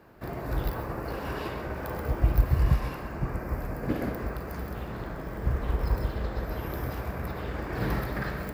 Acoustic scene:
residential area